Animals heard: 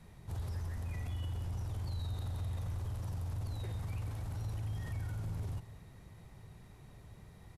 Red-winged Blackbird, Wood Thrush